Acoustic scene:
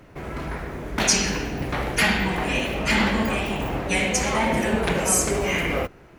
subway station